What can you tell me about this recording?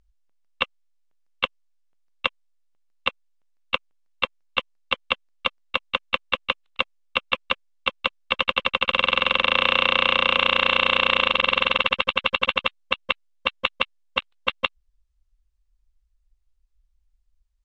A dual mono simulation of a geiger counter passing over a hotspot.
clicks, geiger-counter, instrument, mono, particle-detector, radiation